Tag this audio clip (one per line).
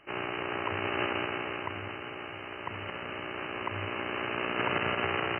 buzz
ham
jam
radio
wwv